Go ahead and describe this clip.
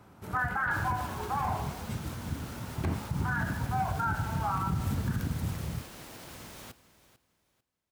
city sounds of selling overwinter vegatables
Dec 8, 2016.
Recorded in NorthEast China, with my Samsung Galaxy S7
china, city, field-recording, people, selling, voice, winter